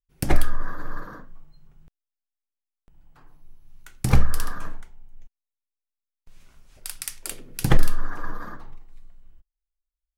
Try to ignition of gas on the kitchen using piezoelectric lighter. Gas explosion. Three variants. There using old soviet gas-cooker.
Mic: Pro Audio VT-7
ADC: M-Audio Fast Track Ultra 8R